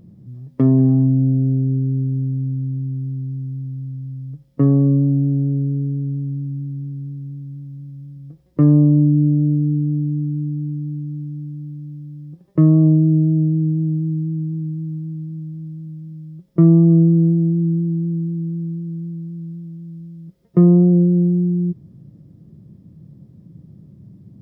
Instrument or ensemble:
electric guitar